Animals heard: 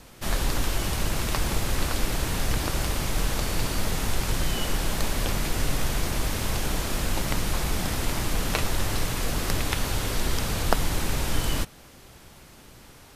Hermit Thrush, Ovenbird